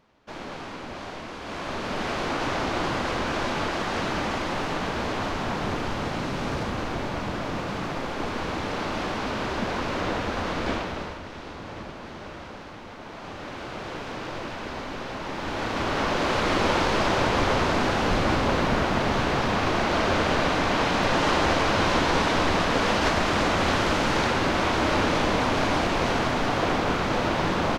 on the cliff top
The waves of the northsea recorded from a cliff top in Cove / Scotland on a pretty windy day. No seagulls. Sony PCM D-50 recorder.
cliff, field-recording, scotland, sea, waves